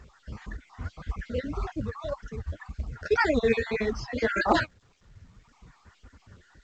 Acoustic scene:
car